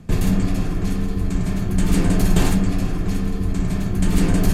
Using metal bars on window